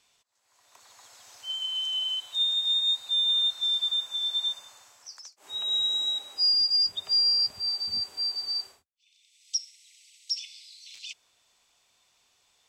White-ThroatedSparrow1
There are a few recordings on this showing the different variations in the "Oh Canada-canada-canada" and "Old Sam Peabody-Peabody-Peabody" songs. There are also a few calls.